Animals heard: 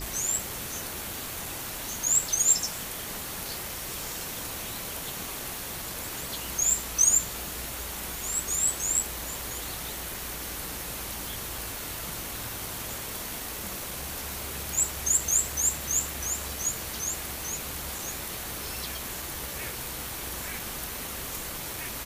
Red-cheeked Cordonbleu